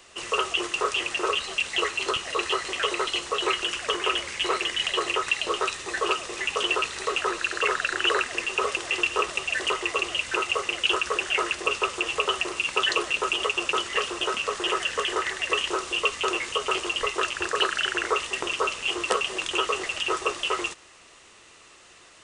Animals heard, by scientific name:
Boana bischoffi, Boana faber, Boana leptolineata, Physalaemus cuvieri, Sphaenorhynchus surdus